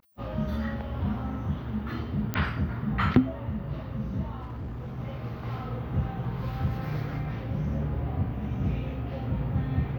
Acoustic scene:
cafe